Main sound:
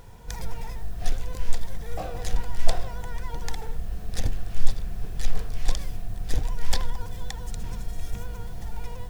mosquito